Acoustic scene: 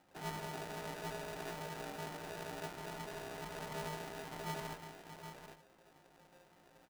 subway